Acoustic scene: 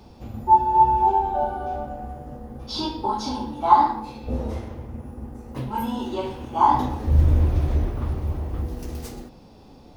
elevator